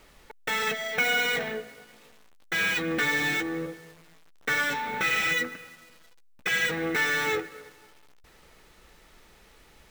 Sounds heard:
electric guitar, guitar, plucked string instrument, musical instrument, music